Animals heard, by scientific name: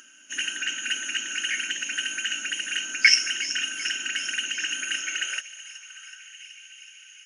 Dendropsophus minutus, Leptodactylus podicipinus